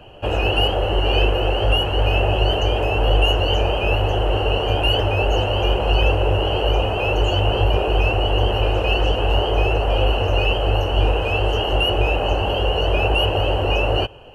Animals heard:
Swamp Sparrow